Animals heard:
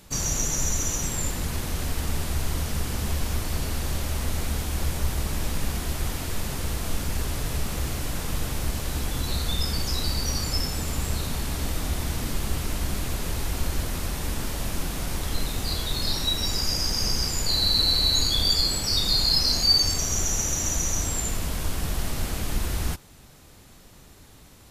Winter Wren